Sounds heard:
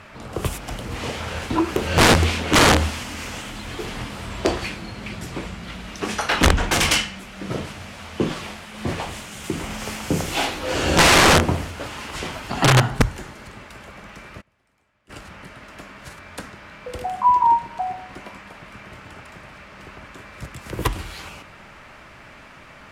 footsteps, keyboard typing, phone ringing, window open close